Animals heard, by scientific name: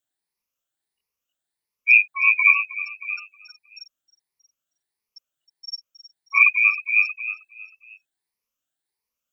Boana albomarginata, Phyllomedusa distincta